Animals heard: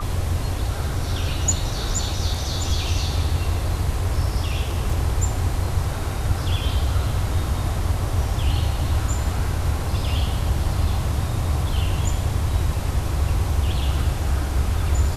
American Crow, Black-capped Chickadee, Ovenbird, Red-eyed Vireo